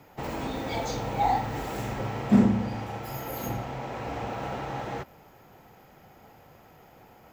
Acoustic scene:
elevator